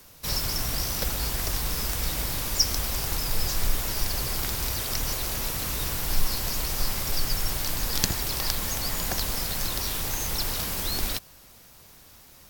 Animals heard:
Eurasian Skylark, Hawaii Amakihi